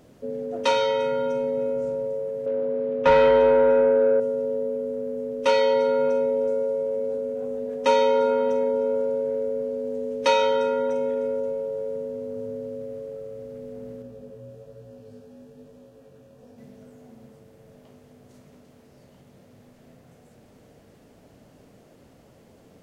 bells pselva 1
Church bells from Port de la Selva (village near Cadaqués, Catalonia). Time: 20 hours. Recorded with MD Sony MZ-R30 & ECM-929LT microphone.